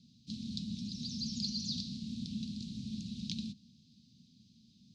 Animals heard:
American Crow, Chestnut-sided Warbler